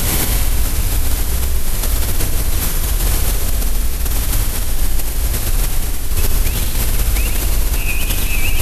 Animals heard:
Chinese Hwamei